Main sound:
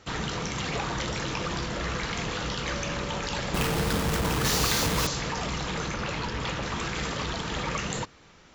pump